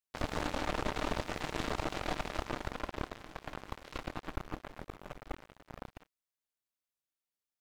It's the sound of a subway train entering the station "Frankfurter Ring" in Munich. It's a new type, modern subway train. You hear somebody walking towards a door pulling a trolley case. Doors open, announcement comes, doors close, train leaves.